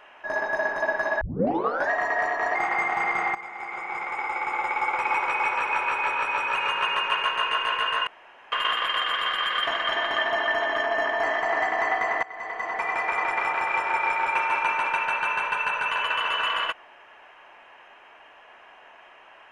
teapot on glass
the effected sound of a teapot striking a glass arranged in notes from c3
effected, glass, kitchen, teapot